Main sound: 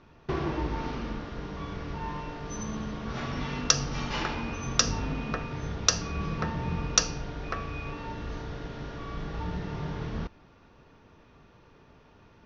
valve